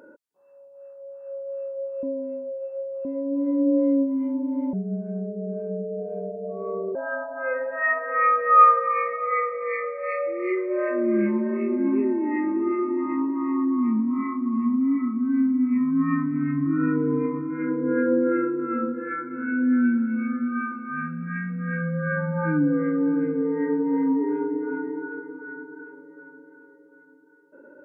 made with vst instruments
ambience, ambient, atmosphere, background, background-sound, dark, deep, drama, drone, film, hollywood, horror, mood, movie, pad, scary, sci-fi, soundscape, space, spooky, suspense, thrill, thriller, trailer